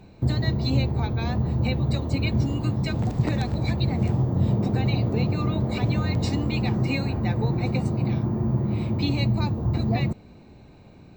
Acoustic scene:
car